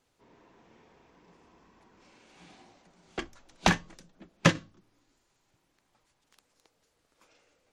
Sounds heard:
window open close